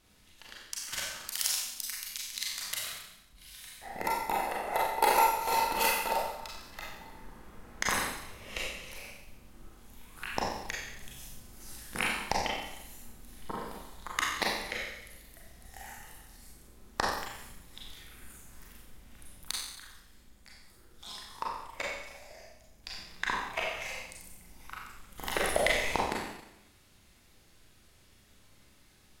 PBJ Morphagene Reel
Created and formatted for use in the Make Noise Morphagene by Walker Farrell